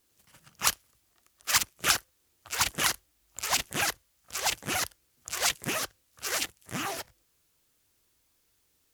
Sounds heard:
zipper (clothing), domestic sounds and home sounds